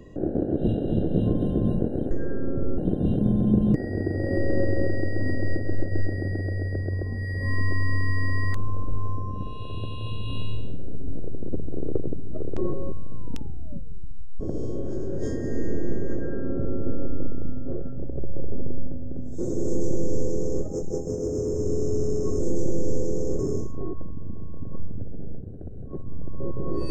A couple of variations that began with simply feeding back the various modules in Gleetchlab upon themselves. There is no external output but there is some Reaktor effects for good measure.
noise, gleetchlab